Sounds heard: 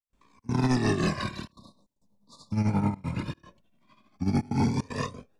animal